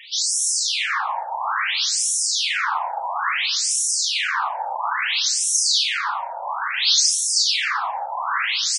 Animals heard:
Ovenbird